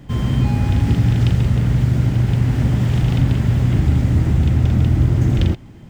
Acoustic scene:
bus